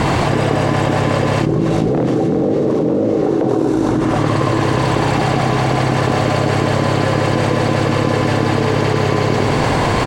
Starting engine of bmw m4. revving at the end.
Is this good quality ?